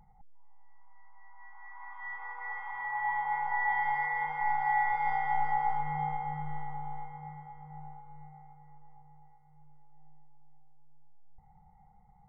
a drone produced from heavily processed recording of a human voice